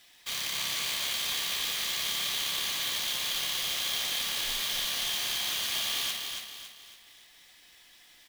Electric razor 2 - trimmer mode
A recording of an electric razor (see title for specific type of razor).
Recorded on july 19th 2018 with a RØDE NT2-A.
razorblade, shaver, electricrazor, shaven, hygiene, shaving, beard, shave, electric, Razor